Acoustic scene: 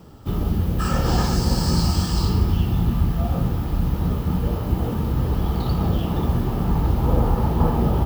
residential area